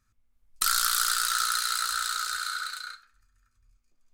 Part of a pack of assorted world percussion sounds, for use in sampling or perhaps sound design punctuations for an animation
animation, hit, hits, percussion, sfx, silly, world